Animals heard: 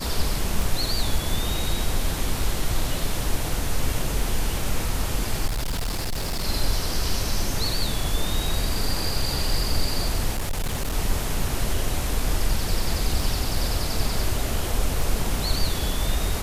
Black-throated Blue Warbler, Dark-eyed Junco, Eastern Wood pewee